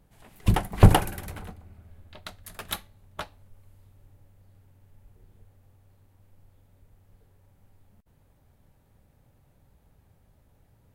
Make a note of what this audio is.
Opening and closing the front door of my apartment. Recorded with my Zoom H4n using the built-in condenser mics at a 90 degree XY coincident pattern.